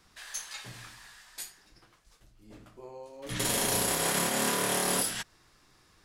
Plumber with jackhammer 3
Plumber with jackhammer breaks through the wall full of tiles
Recorded in the room with zoom H1n
wall, man-at-work, construction, shatter, plumber, Jackhammer, break, demolish, demolition